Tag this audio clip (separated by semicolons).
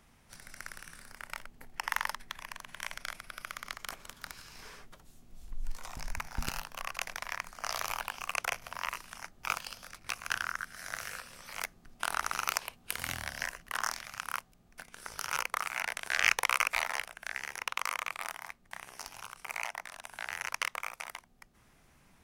floor; foam; mat; scrape; scraped; scraping